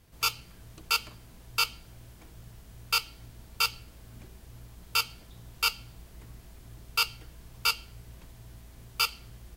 Old electronic game called "Caveman" made by Tomy this specimen was sold at Radio Shack. It's actually not a handheld as it resembles a miniature arcade console mixed with a TRS-80.
electronic, hanheld